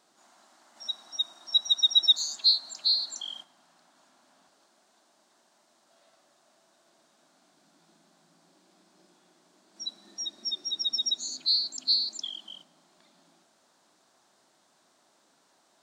One of my favorite bird songs, the Song Sparrow. I recorded this proud guy in a stand of cattails near a small lake.
Recorder: Zoom H4-N
Microphone: Rode NTG-2
nature, field, song-sparrow, forest, woods, field-recording